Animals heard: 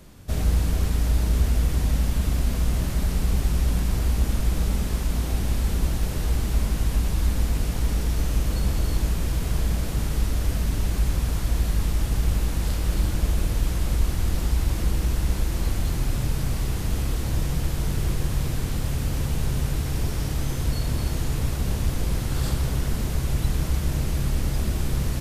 Black-throated Green Warbler